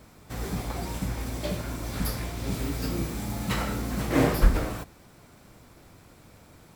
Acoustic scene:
cafe